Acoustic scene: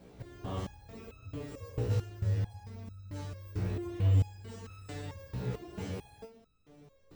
cafe